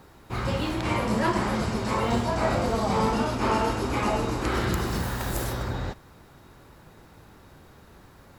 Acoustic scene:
cafe